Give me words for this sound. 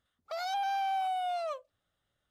a girl shouting for a terror movie. 666 movie scream UPF
shout, screaming, 666moviescream, upf, movie, frighten, scream